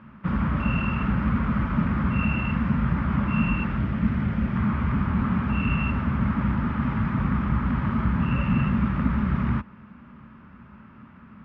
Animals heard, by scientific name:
Oecanthus pellucens